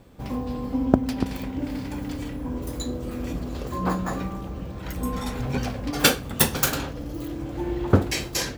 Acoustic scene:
restaurant